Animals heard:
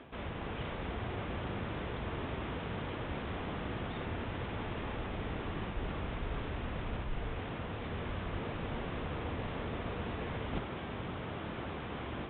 Hawaii Amakihi, House Finch